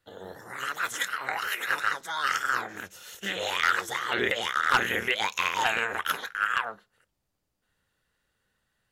Restrained Zombie
This was just my voice. No effects used.
moan, zombie